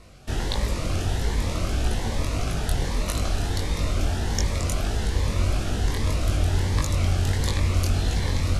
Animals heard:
Black-capped Chickadee, Northern Cardinal